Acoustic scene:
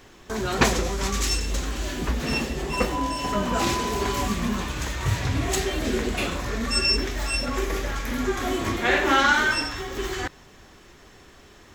elevator